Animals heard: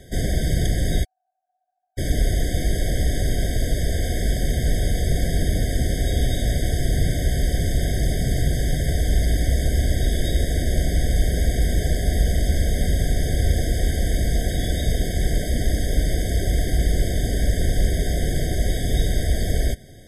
Eastern Wood-Pewee